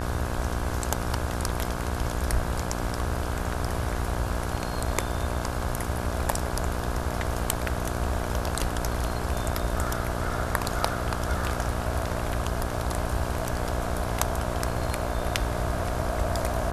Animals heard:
American Crow, Black-capped Chickadee